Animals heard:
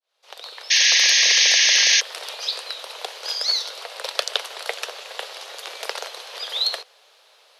Hawaii Amakihi, Iiwi